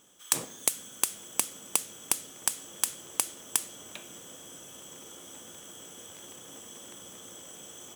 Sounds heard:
fire